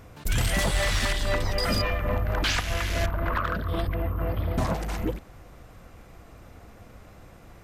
Simple Mutate (Monster)
Sound used for the morphing of a monster.
Effect, Monster, Sound, UFO